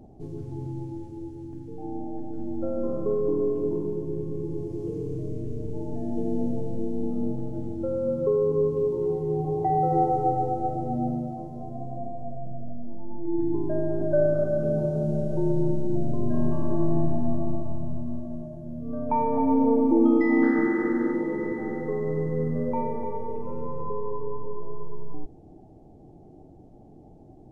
Temple bowls 1
Temple bowls treated with various Max/Msp delay and harmonisers.
bowls, percussion